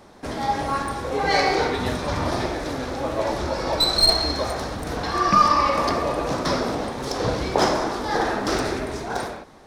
01-Osterport WaitingHall
Osterport Station in Copenhagen. Recorded in mono on 31st November 1980 on a Tandberg tape recorder at 3 3/4 ips with a dynamic microphone. Ambient sound from persons and one dog in the waiting hall with some kiosks.
waiting-hall, railway-station, ambience